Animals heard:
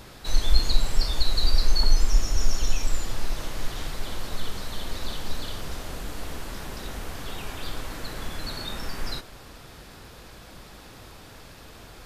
Ovenbird, Winter Wren